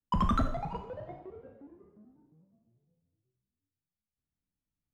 Retro Game Sounds SFX 200
pickup, weapon, electric, fx, soundeffect, sounddesign, retrogame, sound, shoot, gun, sci-fi, sfx, effect, freaky